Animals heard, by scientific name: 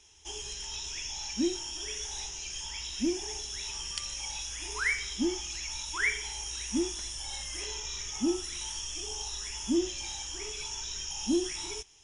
Leptodactylus fuscus, Leptodactylus labyrinthicus, Physalaemus albonotatus